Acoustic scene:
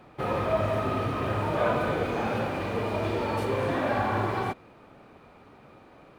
subway station